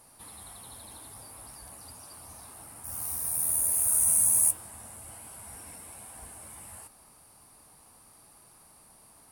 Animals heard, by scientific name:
Okanagana rimosa